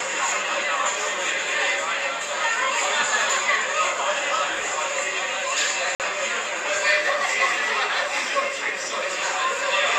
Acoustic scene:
crowded indoor